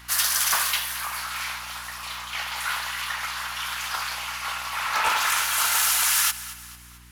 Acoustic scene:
restroom